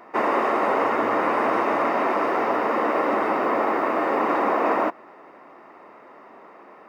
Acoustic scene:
street